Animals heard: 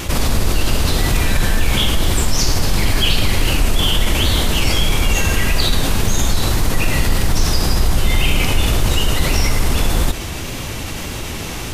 Red-eyed Vireo, Scarlet Tanager